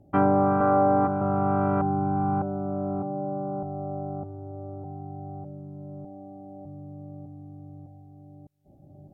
Clean G Chord
A guitar chord, probably a G.
Recorded for the purpose of testing out guitar DSP effects.
Recording details:
Gibson Les Paul Junior, P90 pickup, Mahogany neck, Ernie Ball Beefy Slinky 11-54, Dunlop 88mm.
Recorded through the instrument input of a Focusrite Saffire Pro 24.
Edited in Ableton Live, no processing other than gain and fade.